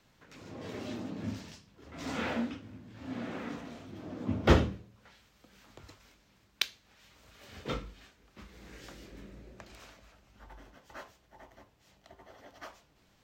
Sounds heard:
wardrobe drawer open close